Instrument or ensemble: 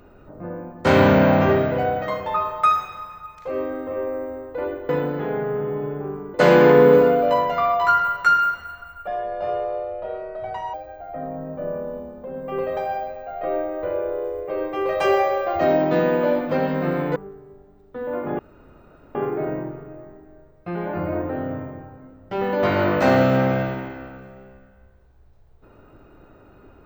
solo piano